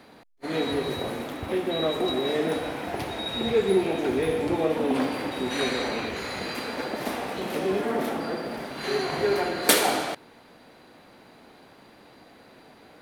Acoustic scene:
subway station